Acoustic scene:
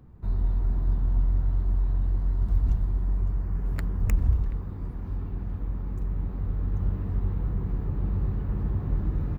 car